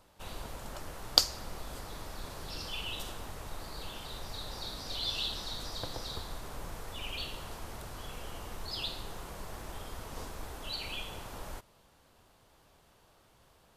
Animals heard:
Ovenbird, Red-eyed Vireo